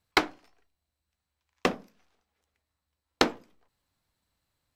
Hit table punch wood wooden
Hit, wooden, table, punch